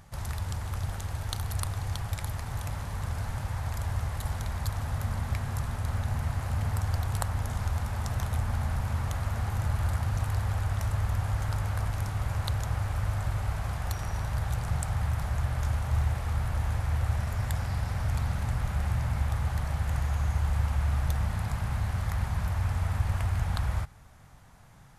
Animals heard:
unidentified bird